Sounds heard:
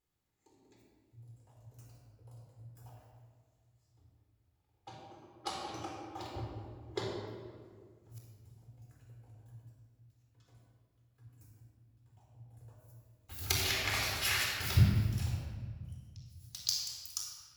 keyboard typing